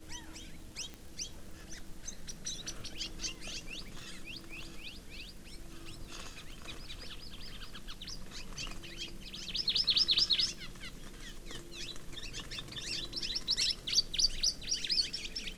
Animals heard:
Chinese Hwamei, Hawaii Amakihi